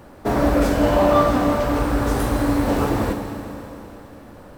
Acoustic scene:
cafe